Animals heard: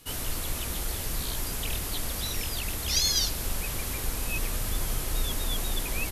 Chinese Hwamei, Eurasian Skylark, Hawaii Amakihi